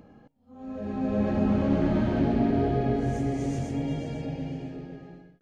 a short cut of ERH Angels made to fit my need (and yours...)
angel, voice